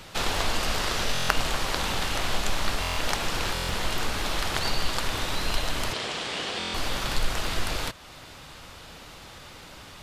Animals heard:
Eastern Wood pewee